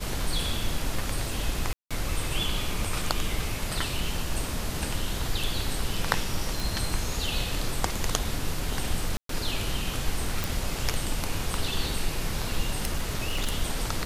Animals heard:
Black-throated Green Warbler, Blue-headed Vireo